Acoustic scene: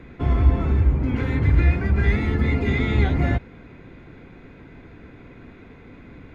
car